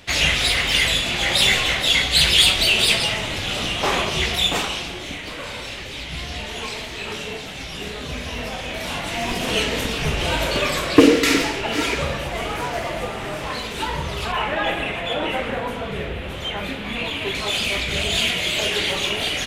STE-008 Chandigarh evening
The square in Chandigarh's Sector 17 on a December evening, with noisy night birds and human chatter.